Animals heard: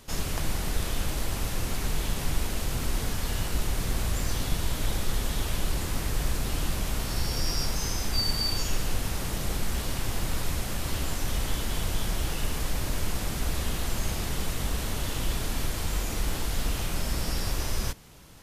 Black-capped Chickadee, Black-throated Green Warbler, Red-eyed Vireo